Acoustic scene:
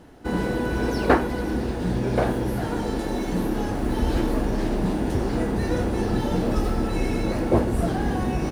cafe